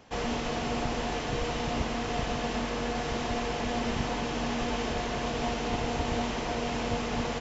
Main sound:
fan